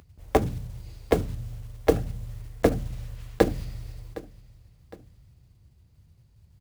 YZ3drum1
When I looked for a drum to my simple studio, then I did not like any drum, not the cheap, nor the expensive. So I invented my own.
acoustic, basic, drums, instruments, Music, sounds